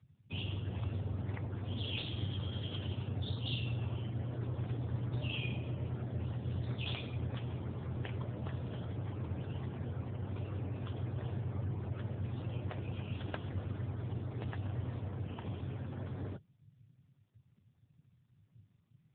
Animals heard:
Downy Woodpecker, Red-eyed Vireo